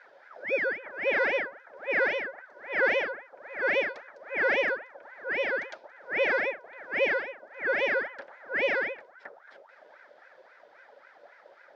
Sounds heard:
organ, keyboard (musical), musical instrument, music